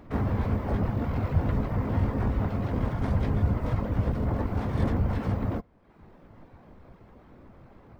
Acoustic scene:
bus